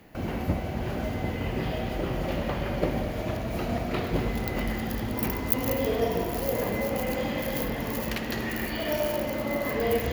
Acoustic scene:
subway station